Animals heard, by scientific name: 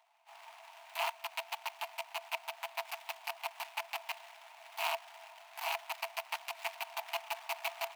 Kikihia muta